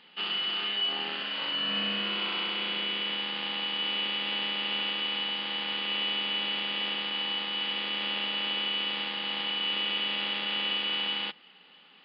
Binaural Ringmod Texture from Reason Subtractor and Thor Synths mixed in Logic. 37 samples, in minor 3rds, C-1 to C8, looped in Redmatica's Keymap. Sample root notes embedded in sample data.
Binaural, Multisample, Ringmod, Synth, Texture